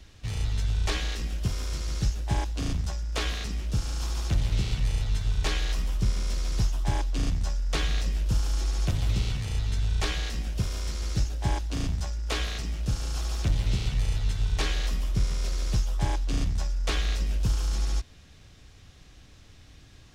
Welcome to the basment (bassline)
Played at 105BPM features a dub/horror industrial sounding experiment. Good for titles screens, or mysterious dark situations